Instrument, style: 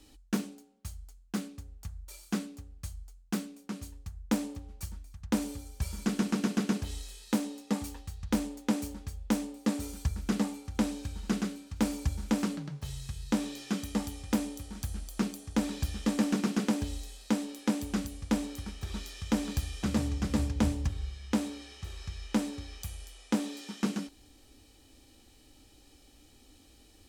drum kit, rock